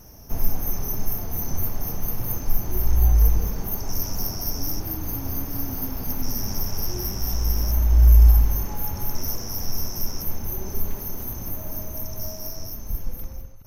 Night ambience at Praia Branca, Brazil